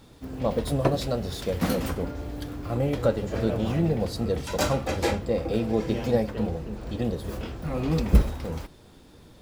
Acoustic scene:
restaurant